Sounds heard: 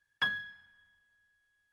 piano, keyboard (musical), musical instrument, music